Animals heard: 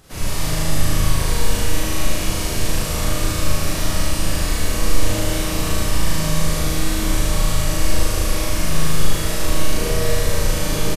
Mourning Dove